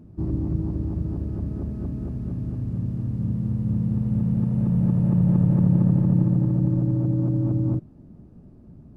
18 Long Sample 2
A harmonica, layered/looped/effected at various speeds.